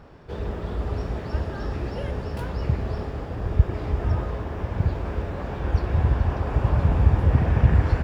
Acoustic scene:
street